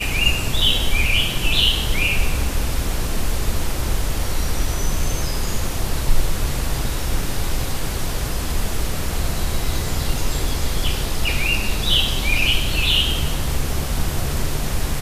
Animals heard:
Black-throated Green Warbler, Blackburnian Warbler, Ovenbird, Scarlet Tanager